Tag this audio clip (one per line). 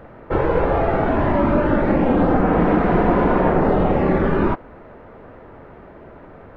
sky
aircraft
jet
foley
noise